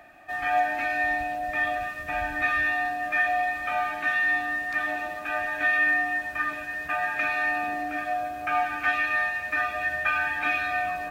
The old church bell of my village in Cyprus. This church bell probably still exists, but we don't hear it very often because they replaced it with an electric one which doesn't produce the same sound. The old church bell was manual, and it was never the same because each person ringing it was adding its own speed, rhythm etc.
The electrick one is always the same all the time.
The church bell was recorded on Saturday, the 3rd of April 2010, at 11 pm. It was the call for the Easter Service which starts at 11 pm and finishes just before 3 am in the morning.
It was recorded with a nokia n95 mobile phone, and I had to boost the volume.
The recording quality is not the best, but I want to keep this sound because I grew up with it and I don't want it to disappear.
Nikos